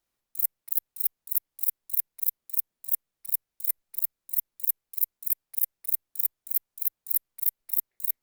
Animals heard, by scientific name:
Decticus verrucivorus